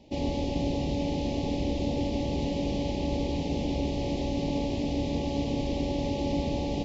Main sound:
fan